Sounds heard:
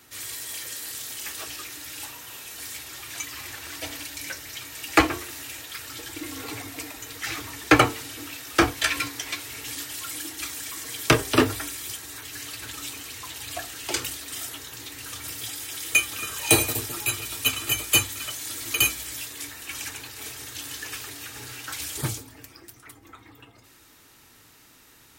cutlery dishes, running water